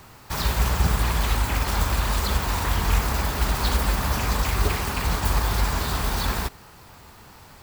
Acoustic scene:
park